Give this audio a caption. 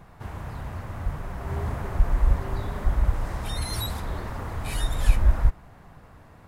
session 3 LBFR Mardoché & Melvin [2]
Here are the recordings after a hunting sounds made in all the school. Trying to find the source of the sound, the place where it was recorded...
france, labinquenais, rennes, sonicsnaps